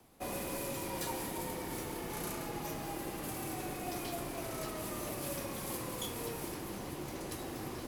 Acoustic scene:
subway station